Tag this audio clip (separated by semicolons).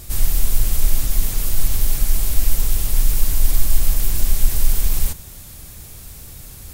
noise; hiss